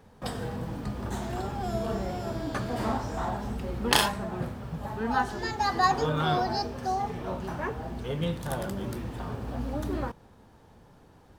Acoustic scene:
restaurant